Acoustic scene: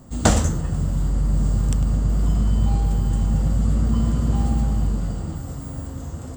bus